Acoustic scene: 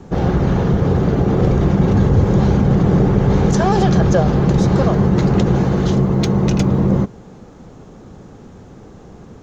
car